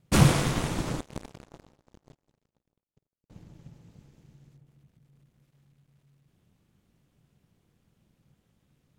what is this
A totally synthetic explosion sound that could be the firing of a large gun instead of a bomb exploding. Unlike the lower-numbers in this series, this one's over-driven distortion portion is longer, compared to a relatively shorter reverberance. This creates a more greater sense of ripping power during the blast. Nevertheless, it could very well be a shell exploding or being fired (by artillery or a tank, or whatever you want). Like the others in this series, this sound is totally synthetic, created within Cool Edit Pro (the ancestor of modern-day Adobe Audition).
gun, good, bomb, fireball, blast, synthetic